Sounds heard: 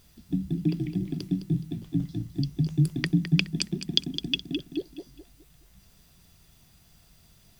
bathtub (filling or washing), gurgling, domestic sounds and home sounds, water